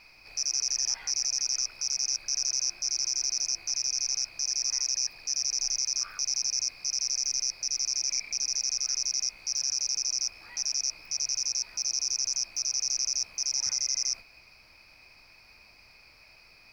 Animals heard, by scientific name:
Svercus palmetorum